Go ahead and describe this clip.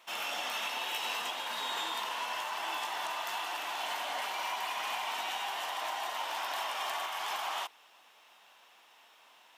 Applause encore
Encore Applause from Toto's live concert in Bulgaria in 2015 year.
auditorium, crowd, clap, toto, applause, live, applauding, audience, clapping, band, show, cheer, performance, people, theatre, encore, concert